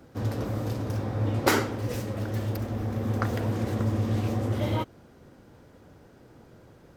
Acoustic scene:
crowded indoor